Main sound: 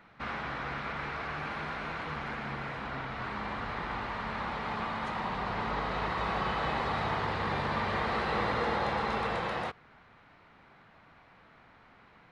bus